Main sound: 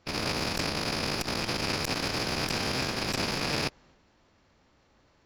valve